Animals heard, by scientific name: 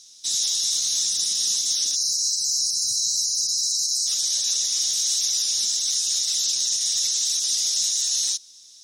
Psaltoda plaga